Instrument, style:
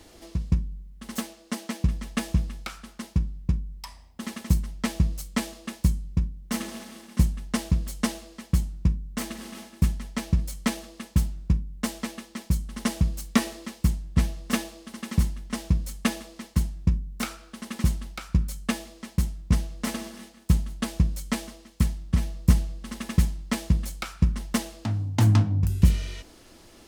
drum kit, rock